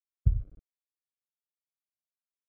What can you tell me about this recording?
Dirty Tony's Kick Drum Mx 040
This is the Dirty Tony's Kick Drum. He recorded it at Johnny's studio, the only studio with a hole in the wall!
It has been recorded with four mics, and this is the mix of all!
tony, pack, kit, dirty, raw, drum, tonys, realistic, punk, kick